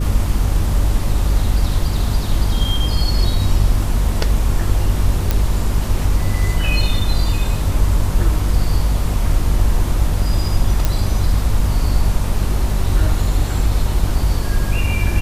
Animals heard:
Hermit Thrush, Ovenbird, Pine Warbler